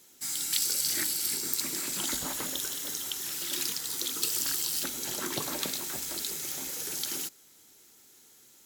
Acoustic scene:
restroom